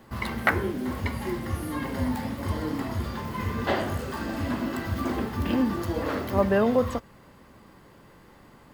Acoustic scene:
restaurant